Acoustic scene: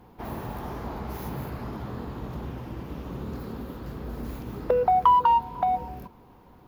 residential area